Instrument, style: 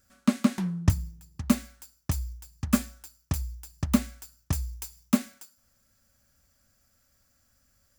drum kit, rock